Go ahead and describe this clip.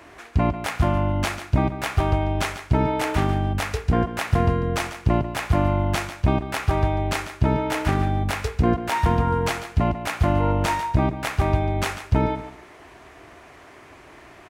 Tropicorp Advertisement
The whole executive team of Tropicorp wants to thank our valued employees.
Did you know: We are innovative & not generic!
Although, I'm always interested in hearing new projects using this sample!
guitar, happy, bass, advertisement, piano, innovative, light, background, clap, music, ad, flute